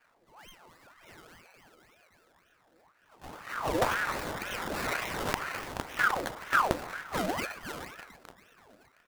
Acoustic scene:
elevator